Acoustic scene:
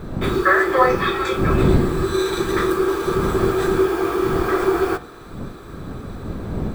subway